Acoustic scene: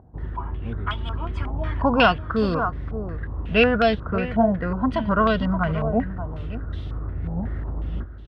car